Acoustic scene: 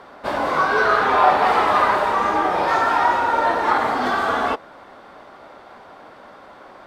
crowded indoor